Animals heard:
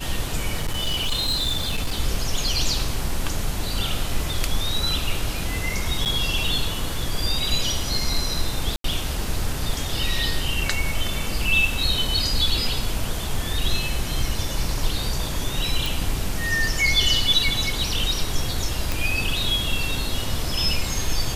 Chestnut-sided Warbler, Eastern Wood pewee, Hermit Thrush, Indigo Bunting, Red-eyed Vireo